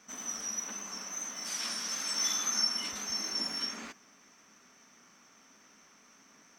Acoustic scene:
bus